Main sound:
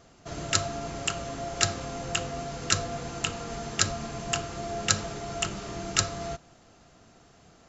valve